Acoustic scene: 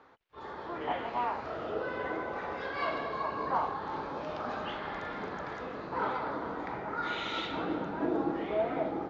park